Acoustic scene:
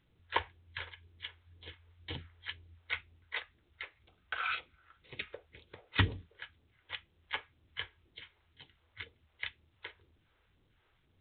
kitchen